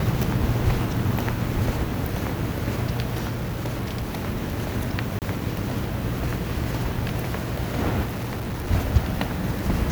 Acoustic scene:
residential area